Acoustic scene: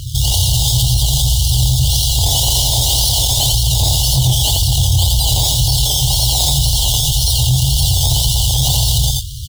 subway station